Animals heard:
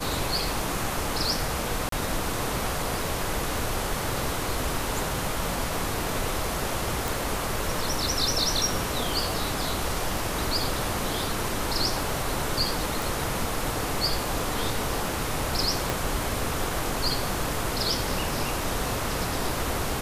Dusky Flycatcher, Fox Sparrow, MacGillivray's Warbler